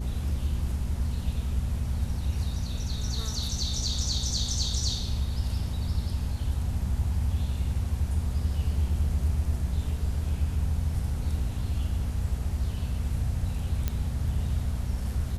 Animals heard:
Common Yellowthroat, Ovenbird